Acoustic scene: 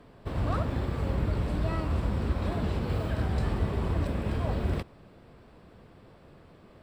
residential area